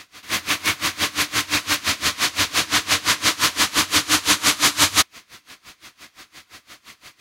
soft rain decreasing
a bit of rain combined with typical city sounds. recorded from my apartment in the 4th floor
birds, rain, street, city